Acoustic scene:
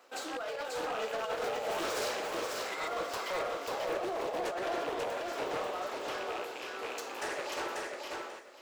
cafe